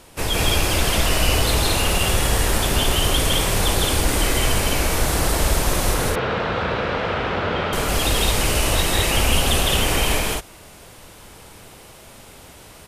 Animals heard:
Black-headed Grosbeak